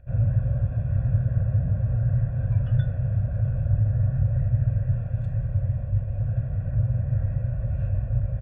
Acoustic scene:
car